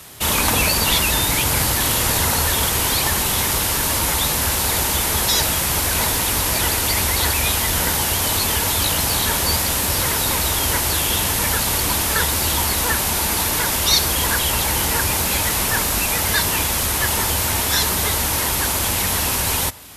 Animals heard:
Erckel's Francolin, Hawaii Amakihi, Red-billed Leiothrix